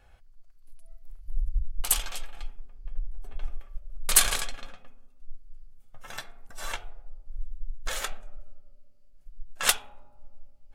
Metal door TZIA n wind...
A small metal door at the mountains of Gia, Greece.
This wrought iron gate is to keep seeps in, in order not to escape - recorded with zoom h4n